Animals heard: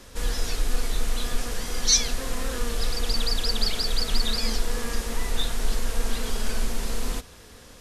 Hawaii Amakihi